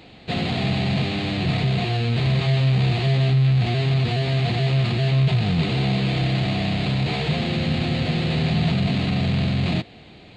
Heavy Guitar Theme
A heavy guitar rock jamming music theme. Maybe someone can find creative use for it?
amplifier, distortion, electric, guitar, hard, heavy, jam, melody, metal, music, overdrive, pedal, rock, song, stoner, theme